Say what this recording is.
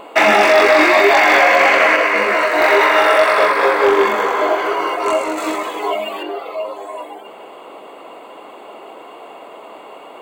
always falling
Always descending electronic glissando texture produced with Reaktor 5, Logic 8 and Spectron
electronic, fx, glissando, science-fiction, sound-art, texture, unreal